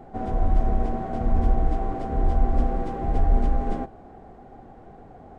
Cannon Charge MAC
Made in Audacity with a couple of stock sounds. Can be used for a big industrial machine or a huge mechanical rocket cannon.
Beeps at the end were taken from
lift, metal, cannon, bang, industrial, mechanical, artillery, Charge